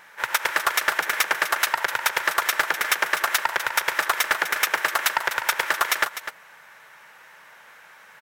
TECHNO LOOPY VERB N COMPRES
mash it up techno loop just compress stuff play with fx